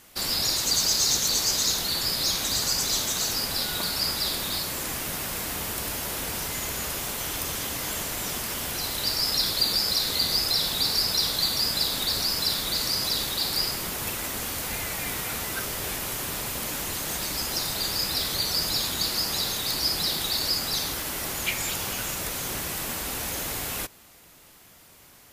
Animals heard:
Red-faced Crombec, Tawny-flanked Prinia